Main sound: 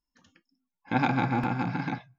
laughter